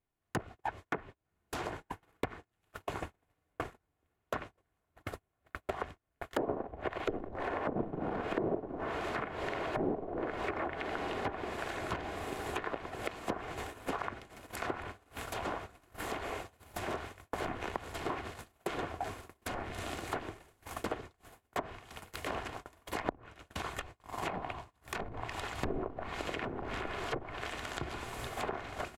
Askeleet metsässä, talvi / Footsteps, walking in the forest in the winter, ice and snow, underbrush, a close sound
Mies kävelee lumisessa ja jäisessä maastossa, metsä, varvikkoa, sammalta, risuja ja heiniä. Pysähdys. Lähiääni.
Paikka/Place: Suomi / Finland / Vihti, Hiidenvesi
Aika/Date: 25.11.1987